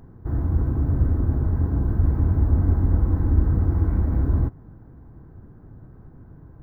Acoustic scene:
car